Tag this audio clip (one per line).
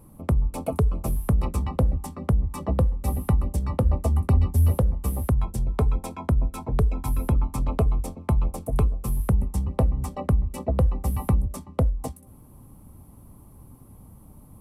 beat
dance
loop
deep
drop
happy
house
electro